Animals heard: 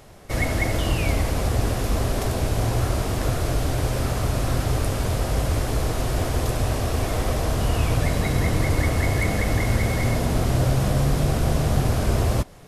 Northern Cardinal